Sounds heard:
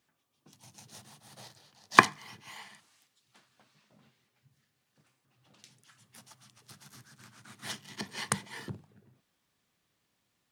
domestic sounds and home sounds